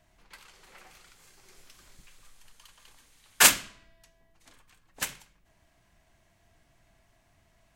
Closing a sliding gate. The gate locks.
sliding-gate, closing-gate, OWI, locking-gate, slide, gate, lock